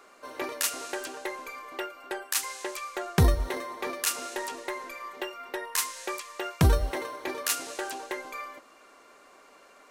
cgi tropical paradise loop
white sneakers hit the dance floor at a resort somewhere in Florida
dolphins, loop, music, paradise, seapunk, tropical